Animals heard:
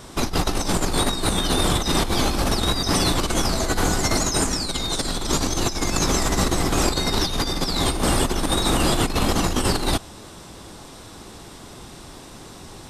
Rufous-collared Sparrow